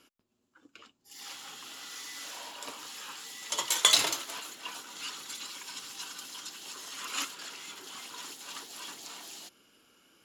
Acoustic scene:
kitchen